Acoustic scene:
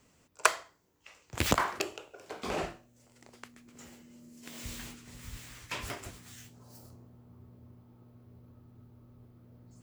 restroom